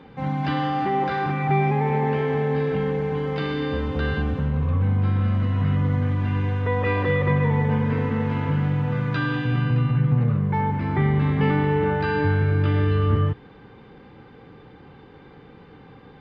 Peaceful Ambiance Music
A short peaceful background ambiance music.
peace, guitar, ambient, bass, calming, music, happy, tranquil, song, calm, background, ambiance, peaceful